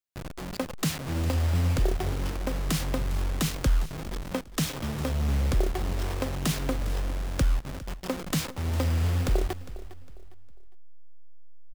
Blasting brass entry makes sound even powerful
Bass, Beat, Clap, electronic, Kick, Loop, Melody, Music, Rhythm, Saw, Snare